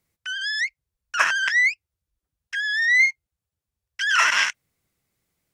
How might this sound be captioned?
CLEAN SQUEAK GLASS WIPE
A collection of strange noises made with my throat whilst trying to recreate the sound of cleaning squeaks. Totally organic. Recorded using a Neumann TLM103 & Pro Tools 10. The last one is very bizarre!
Clean, foley, High, sfx, spotfx, Squeak, Squeek, Throat, Voice, Wipe